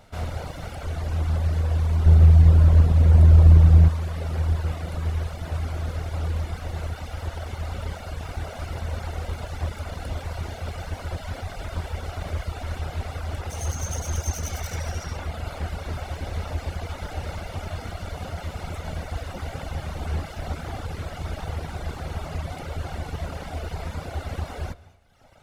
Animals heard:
Downy Woodpecker